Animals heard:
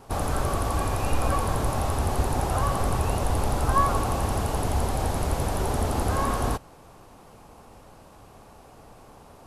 Canada Goose